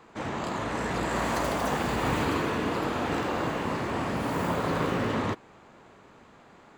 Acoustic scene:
street